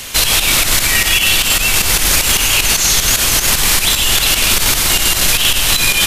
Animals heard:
Black-and-white Warbler, Brown Creeper, Eastern Wood pewee, Red-eyed Vireo, Wood Thrush